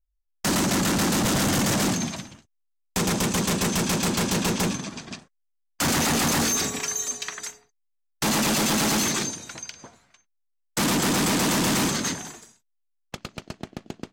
Various gunfire sounds of a vehicle-mounted 50 Cal. Machine Gun.